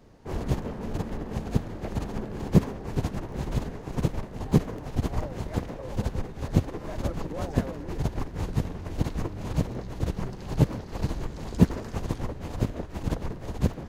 Recorder in pocket
Recorder moving with a moving body that has it in a pocket. Recorded with a Zoom H2.